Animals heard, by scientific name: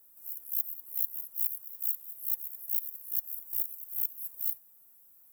Zeuneriana abbreviata